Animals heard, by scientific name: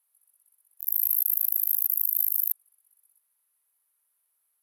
Tettigonia longispina